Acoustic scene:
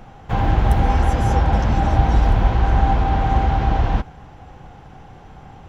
car